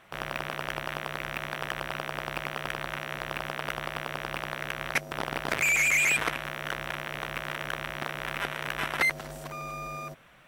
Electromagnetic noise of an old personal computer starting up.
Recorded with a Centrance MixerFace R4R and Micbooster Electro Pickup, in April 2022.
boot, device, effect, electric, electromagnetic, electronic, electro-pickup, experiment, field-recording, fx, interference, machine, noise, noises, PC, sound, sounds, soundscape, start-up